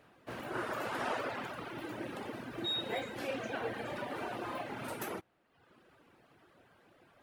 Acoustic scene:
subway station